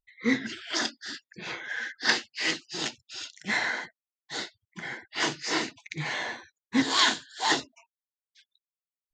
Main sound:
sniff